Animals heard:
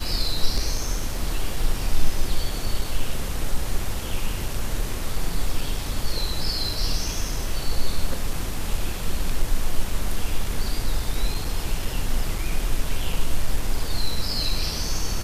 Black-throated Blue Warbler, Black-throated Green Warbler, Eastern Wood pewee, Scarlet Tanager